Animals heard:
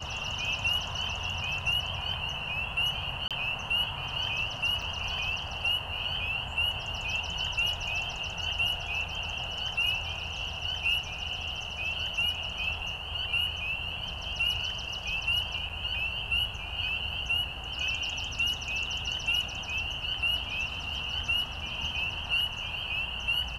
Swamp Sparrow